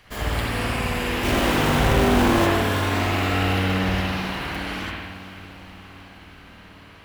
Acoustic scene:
street